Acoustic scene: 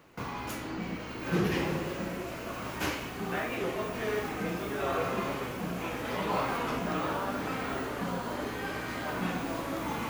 cafe